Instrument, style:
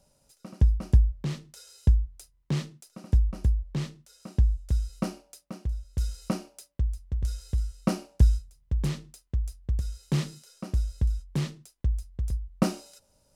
drum kit, rock